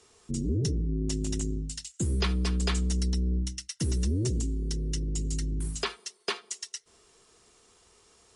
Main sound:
drums